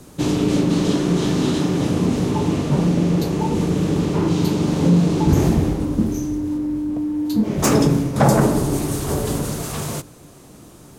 recordings was made from inside the elevator itself.